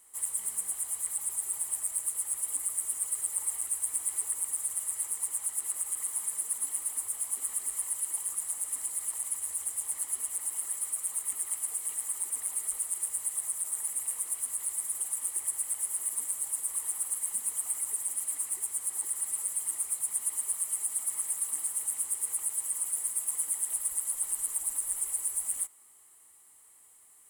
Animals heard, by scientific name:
Tettigonia cantans